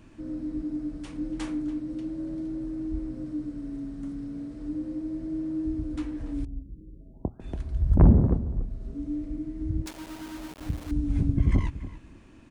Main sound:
wind